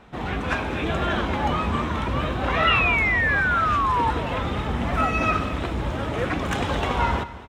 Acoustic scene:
park